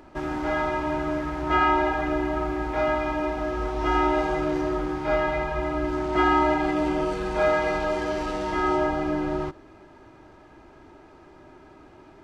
Church Bell 12o'clock + Mass
Church bell ringing 12 o'clock noon, trafic, people, Church bell ringing for mass. Recorded in Luzern Nov. 2011 with Zoom H2 recorder